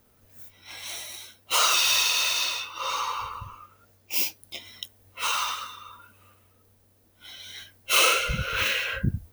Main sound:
sigh